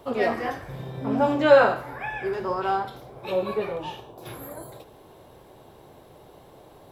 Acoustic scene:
crowded indoor